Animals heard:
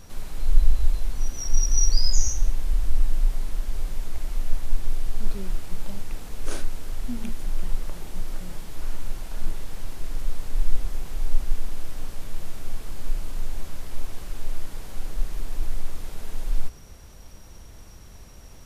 Black-throated Green Warbler, Yellow-rumped Warbler